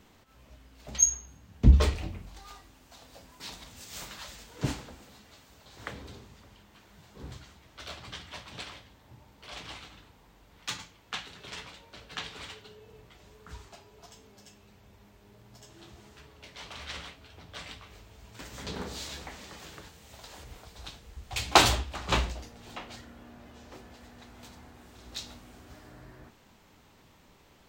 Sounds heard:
keyboard typing, window open close